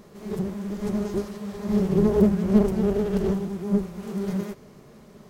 The sound of a swarm of wild bees in the Altay forest. Zoom 2 in the center of the swarm. Bees fly around and sting windshield.
Altay, animals